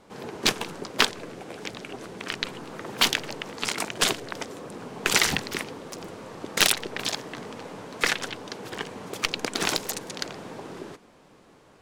Rock walking river
Recorded at Eagle Creek trail on Tascam HDP2 using a Sterling Audio ST31 microphone.
field-recording, Nature, oregon, stream, waterfall